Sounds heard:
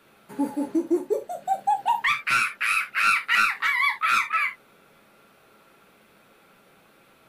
animal